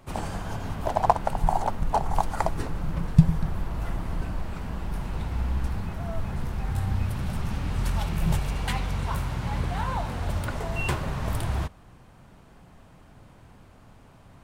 Me pissing away my entire net worth at the gas station (or duel pump, or petrol flat, depending where you are). I waited patiently for the bimbettes to stop chirping about nonsense but caught enough of them in the beginning. Forgot to put the fuel cap back on too, damn I thought this crap was easy.
automotive, car, gas-station